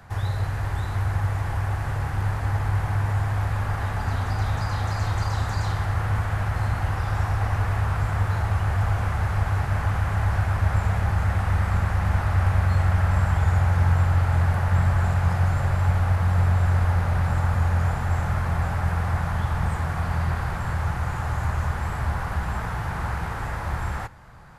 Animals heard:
Eastern Towhee, Ovenbird